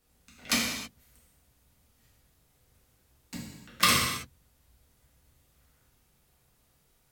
The HVAC fan speed selector on a Mercedes Benz 190E, shot with a Rode NTG-2 from 2" away.